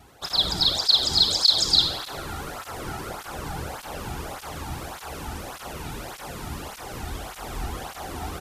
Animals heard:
Ovenbird